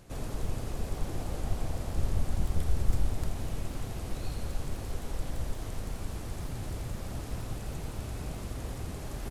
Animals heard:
Eastern Phoebe